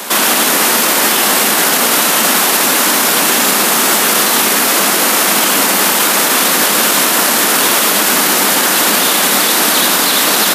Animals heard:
Ovenbird, Red-eyed Vireo